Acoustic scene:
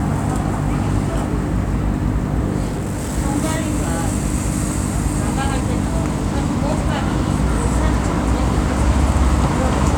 street